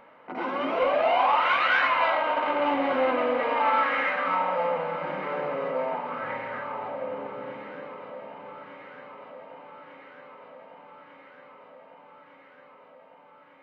Reverse played Guitar Fx Sound used for a Arrangment. Created with Vita Sampler Power Guitar from Samplitude Music Studio ... Light Delay to get some Length for Ambient.